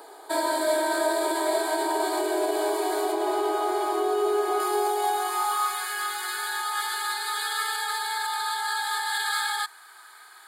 More blurred atmospheric sounds from a female vocal sample.